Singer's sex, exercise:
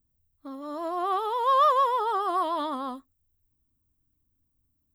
female, scales